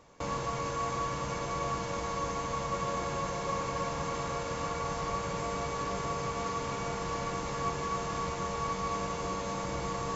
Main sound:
pump